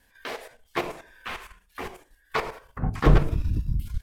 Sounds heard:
door open close, footsteps